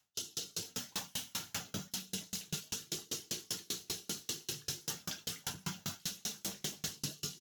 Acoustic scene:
restroom